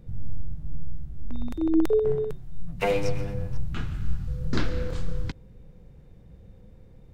MAZZOTTA Pauline 2020 2021 Hangar
I used the same sound of elevator but changed the height and level, I really wanted to put forward the mechanical noise it makes. The alarm is a tone generated on Audacity and repeated with a fade in and fade out. I put a brownian noise for the background, the mechanical sound we hear is me, closing my shutters. I change the speed and the bass and add some reverb.
The voice we hear after the mechanical noise is a record of my bluetooth headphones, it is used as an error message.
We also hear the sound of a spaceship approching,I create this on a stereo channel so we can get the impression that the spaceship is going by the character. It also shoot laser beams which are made out of a generate sound with change of speed and vocoder.